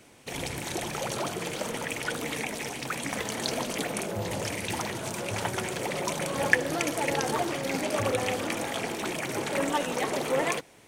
In the inner patio of the church we found a fountain and recorded it.
You can hear lots of tourists in the background. The three files have
been recorded from different angles.
ambience, barcelona, church, dripping, field-recording, fountain, humans, people, water